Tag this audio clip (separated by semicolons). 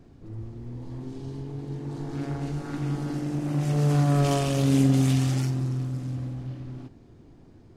red-bull; airplane; propeller